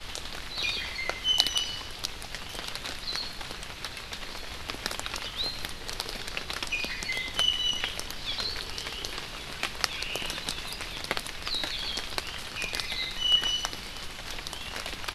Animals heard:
Iiwi, Omao